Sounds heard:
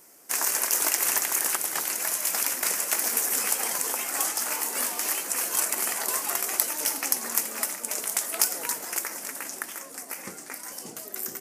applause, cheering, human group actions